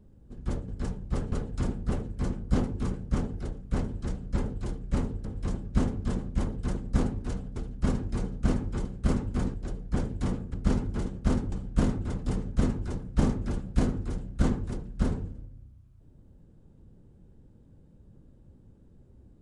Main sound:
washing machine